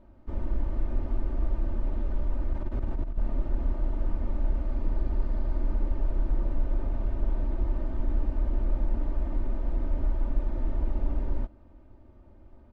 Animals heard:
Pine Warbler